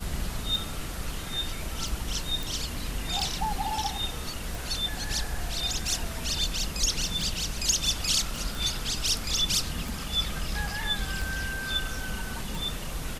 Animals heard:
Pygmy Batis, White-browed Sparrow-Weaver